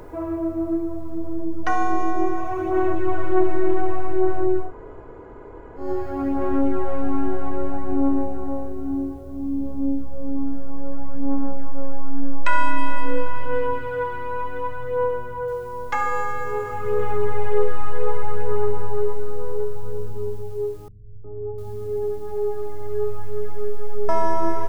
late bells
Hopefully these bells will protect us during the night.
Made with Grain Science app, edited with WavePad.